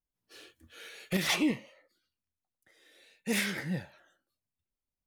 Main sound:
sneeze